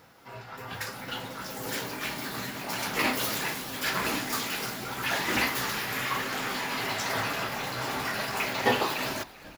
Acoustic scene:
restroom